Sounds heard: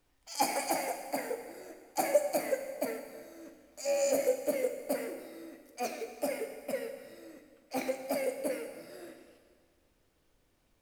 cough, respiratory sounds